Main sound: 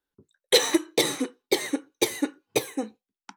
cough